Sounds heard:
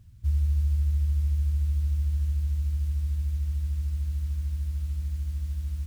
piano, keyboard (musical), musical instrument, music